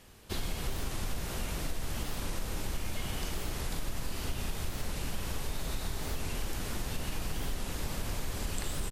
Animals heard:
Blackburnian Warbler